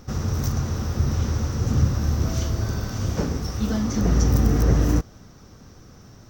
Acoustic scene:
bus